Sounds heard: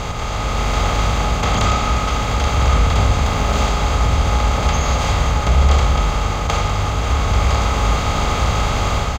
door open close, light switch